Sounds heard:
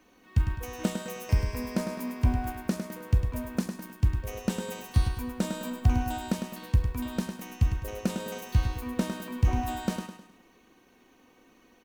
keyboard (musical), musical instrument, music